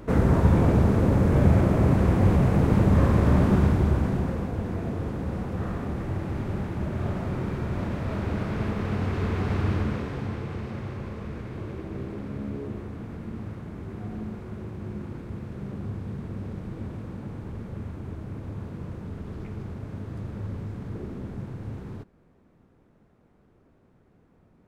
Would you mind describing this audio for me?
City Terrace Night 3
Sound from a city rooftop. Recorded stereo with AB Omni mics.
ambience, field-recording, street, city, urban, rooftop, noise